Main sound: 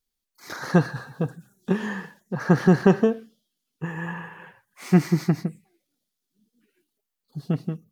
laughter